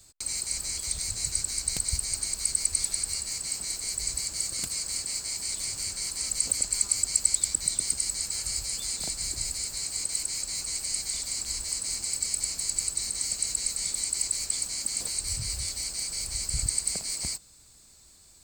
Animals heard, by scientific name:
Cicada orni